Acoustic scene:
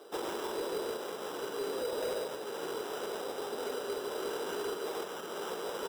residential area